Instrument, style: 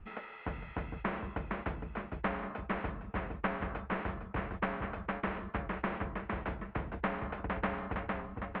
drum kit, rock